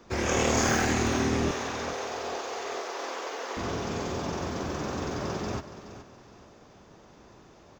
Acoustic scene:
street